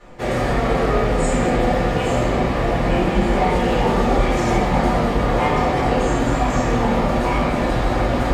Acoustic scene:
subway station